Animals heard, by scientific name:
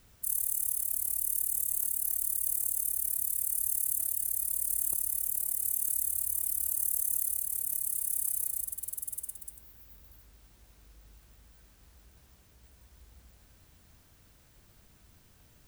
Bradyporus dasypus